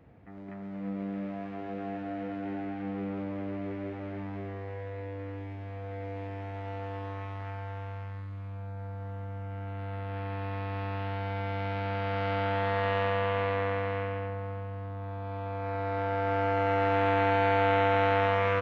EBow guitar drone - G2
An EBow-ed guitar drone in the key of G minor
In this instance the note sustained is G2
Performed with an EBow on a Gibson SG with P90 pickups
Can be layered with the other drones in this pack for a piece of music in Gm